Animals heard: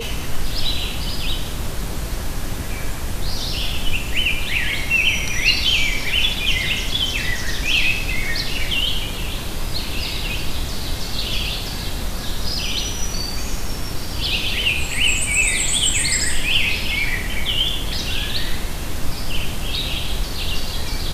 Black-and-white Warbler, Black-throated Green Warbler, Ovenbird, Red-eyed Vireo, Rose-breasted Grosbeak